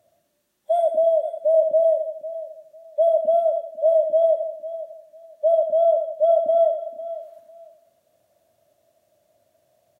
llamada vanessa v1
cell, message, call, ring, cellphone, phone, UEM, alert, mobile